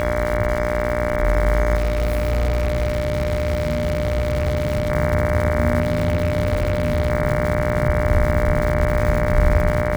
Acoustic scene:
car